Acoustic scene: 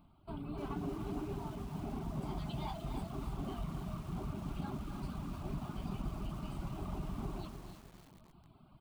subway